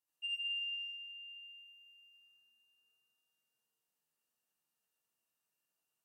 Single Chime 2
Another random single chime from garden set.
Low cut and X Noised for ya already.
Rode NTK mic.